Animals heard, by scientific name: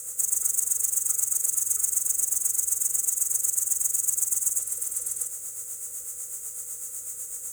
Tettigonia cantans